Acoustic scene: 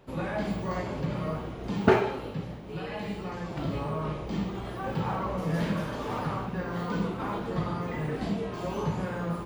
cafe